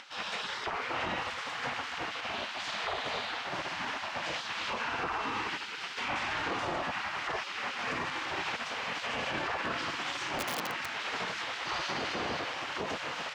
Zone B 171224 VARANASI 02
mixing of three tracks around a ceremony on the banks of the Ganges in Benares (India)
boats, ceremony, river